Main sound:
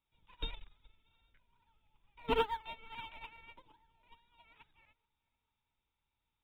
mosquito